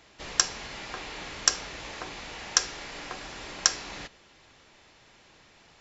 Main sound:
valve